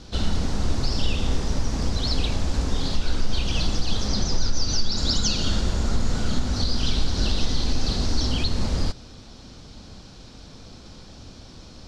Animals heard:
American Crow, Black-and-white Warbler, Chestnut-sided Warbler, Ovenbird, Red-eyed Vireo